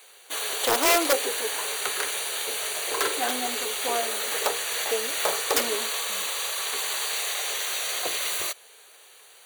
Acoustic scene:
kitchen